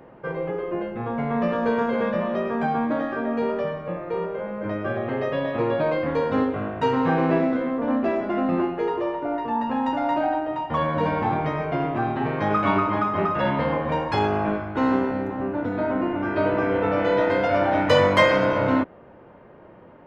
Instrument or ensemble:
solo piano